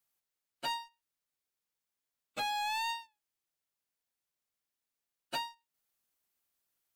cartoon whining
cartoon-appearance, chord, whining, appearance, cartoon, whine, chords